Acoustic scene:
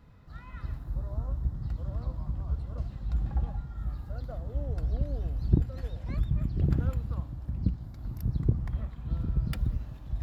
park